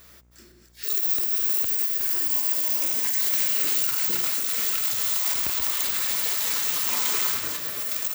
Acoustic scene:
restroom